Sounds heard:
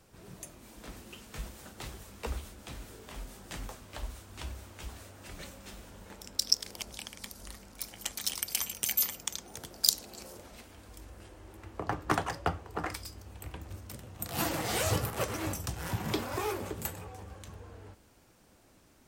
footsteps, keychain